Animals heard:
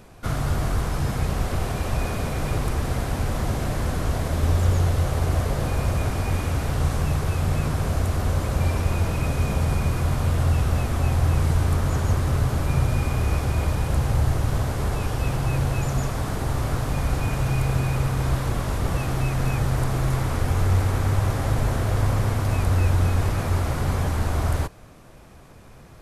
American Crow, Tufted Titmouse